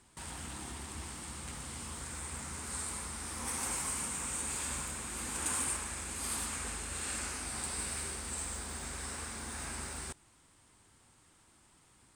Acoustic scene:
street